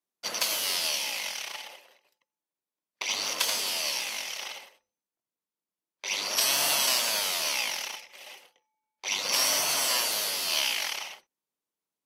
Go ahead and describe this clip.
Angle grinder - Fein 125mm - Stop 4 time
Fein angle grinder 125mm (electric) turned on and pushed four times against steel.